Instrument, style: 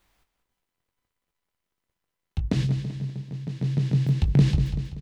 drum kit, funk